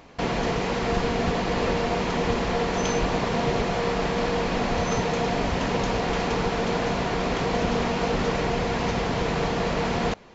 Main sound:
fan